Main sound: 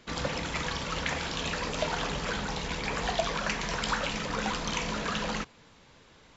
pump